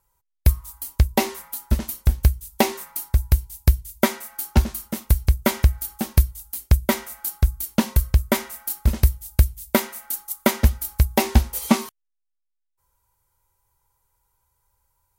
funky drum loops.84 bpm
drum loops,funky